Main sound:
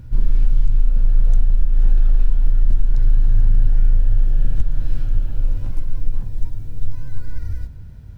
mosquito